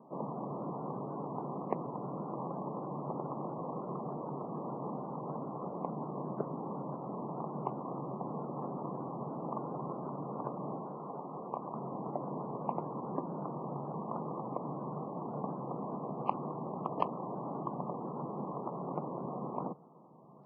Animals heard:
Black-capped Chickadee, Eastern Wood pewee, Ovenbird, Red-eyed Vireo